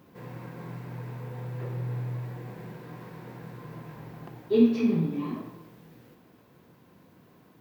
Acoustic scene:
elevator